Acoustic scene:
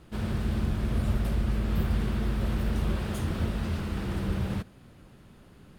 bus